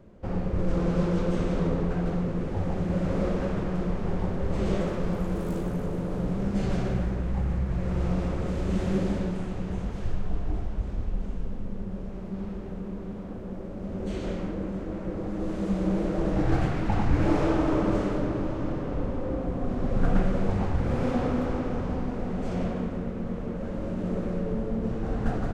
Cars passing on a metal bridge, weird metallic re-verb, recorded from under the bridge, semi interior re-verb, recorded with microtrack stereo T-microphone
pass, reverb, cars, metal, bridge